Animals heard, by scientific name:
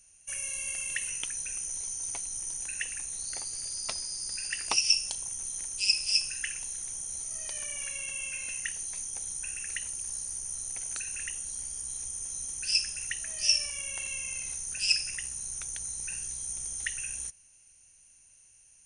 Dendropsophus minutus, Leptodactylus podicipinus, Physalaemus albonotatus